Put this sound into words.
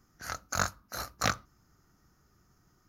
Small piggy sound.
Recorded by simple mobile phone.
animal, farm, pig, piggy